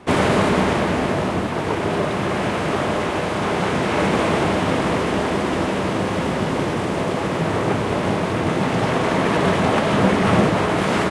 WATRWave General Waves Hitting A Cliff 01 JOAO ARAUJO PL
Recorded in Cascais, Portugal.
Edited and de-noised.
Use it for whatever you need.